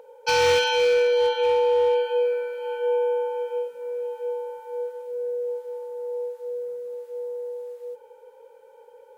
A natural percussion sound.
bell, Percussion, Ogive, Drumstick, Gong, bing